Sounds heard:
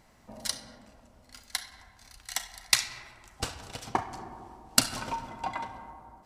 wood